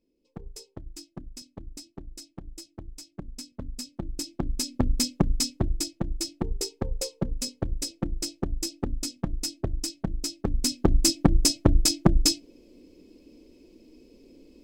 Minimal drumloop maybe like Hardtek Style !!